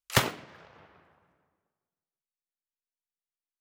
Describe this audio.
I went for a more realistic gun sound without the Hollywood subbass and a lot cleaner than my previous work
Made in ableton live, i just layered an ak47, an m16, an enfield rifle and an acoustic kick drum together with eq and used parallel compression to gel them together. Transient designers were used on the layers to make them snap harder.
A bolt slide forward sample and a bolt slide back sample were added to give some mechanical feels to the gunshot.